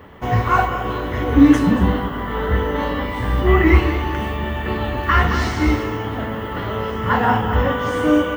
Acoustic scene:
park